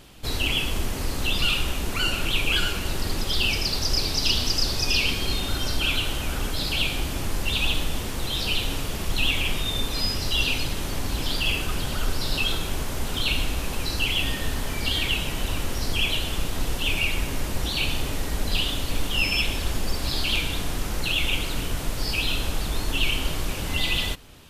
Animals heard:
American Crow, Hermit Thrush, Ovenbird, Red-eyed Vireo, Yellow-bellied Sapsucker